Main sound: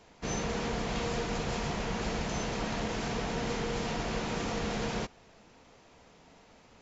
fan